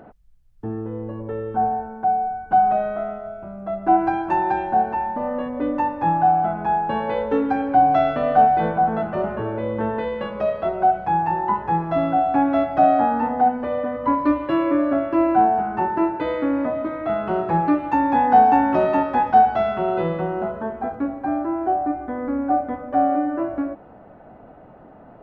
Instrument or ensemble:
solo piano